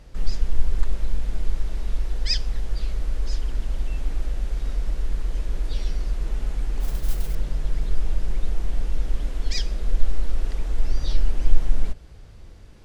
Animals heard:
Hawaii Amakihi